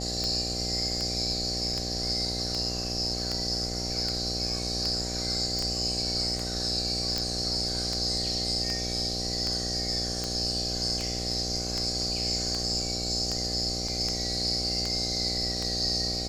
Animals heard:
Black-faced Antthrush, Fasciated Antshrike, Hauxwell's Thrush, Long-winged Antwren, Thrush-like Wren, unidentified bird